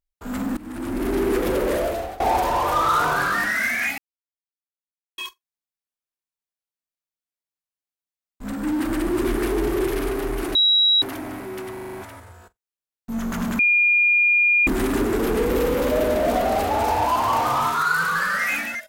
Riser particles x2 HZA 07-03-2019
Rising particles sound, abstract
abstract, effect, efx, fx, granular, particles, rise, riser, sfx, sound-effect